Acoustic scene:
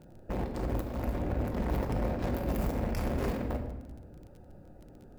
residential area